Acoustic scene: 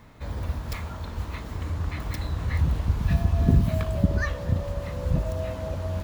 residential area